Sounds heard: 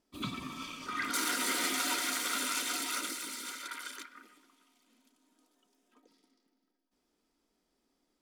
toilet flush, domestic sounds and home sounds